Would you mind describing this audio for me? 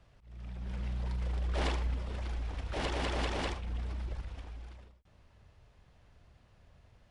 water combined
The sound of a babbling brook/ stream reinterpreted as a sonic splash of water, combined with the mellow ambiance of a lazy river.
babbling, water